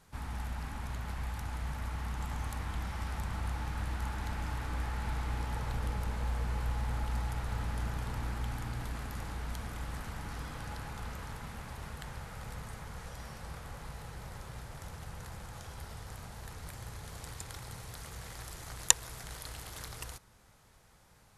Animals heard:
Gray Catbird